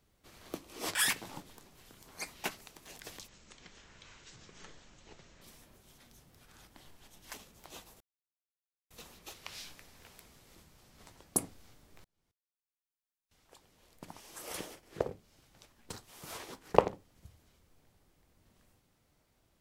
concrete 12d squeakysportshoes onoff
Putting squeaky sport shoes on/off on concrete. Recorded with a ZOOM H2 in a basement of a house, normalized with Audacity.
footstep, footsteps, step, steps